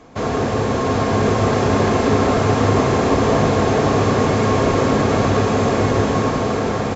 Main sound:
fan